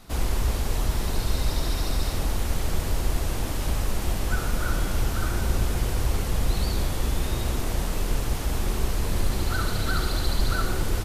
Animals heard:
American Crow, Eastern Wood pewee, Pine Warbler